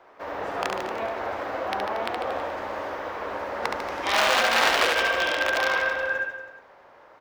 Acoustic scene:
subway